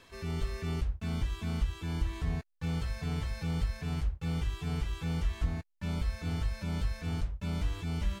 neon synth
beats, music, beepbox, synth, song, neon